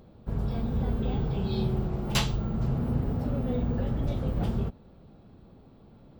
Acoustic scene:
bus